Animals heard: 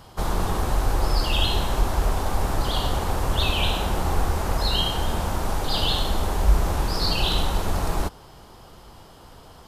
Red-eyed Vireo